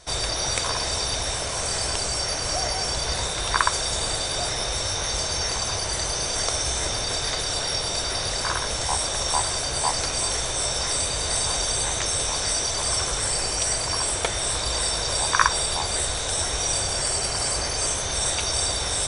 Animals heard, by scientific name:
Phyllomedusa distincta